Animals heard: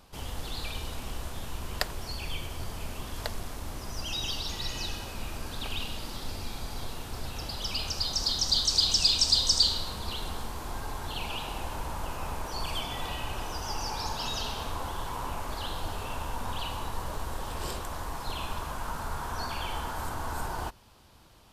Chestnut-sided Warbler, Ovenbird, Red-eyed Vireo, Wood Thrush